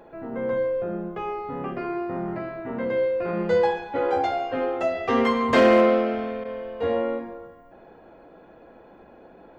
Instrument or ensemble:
solo piano